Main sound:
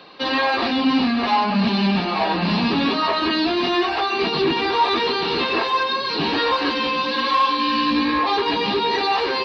guitar